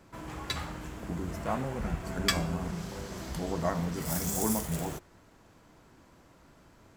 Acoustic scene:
restaurant